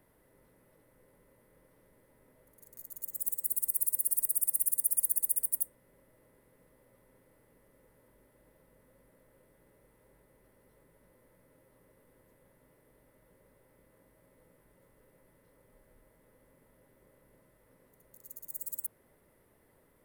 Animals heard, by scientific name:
Pholidoptera littoralis